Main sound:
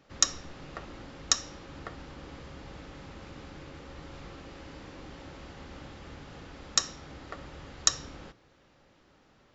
valve